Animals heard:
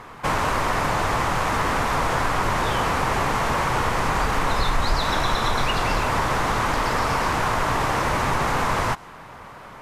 Fox Sparrow